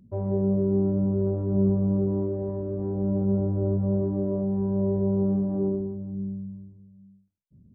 a synthetic brass pad
space, brass, synthetic, pad